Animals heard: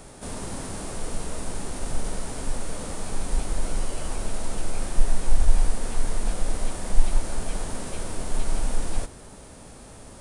White-crowned Sparrow